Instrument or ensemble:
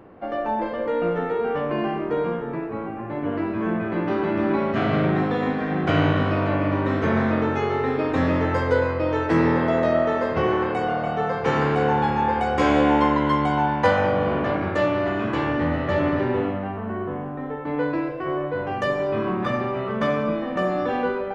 solo piano